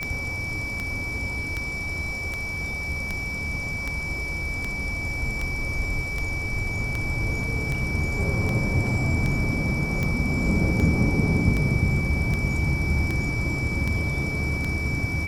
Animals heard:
Cedar Waxwing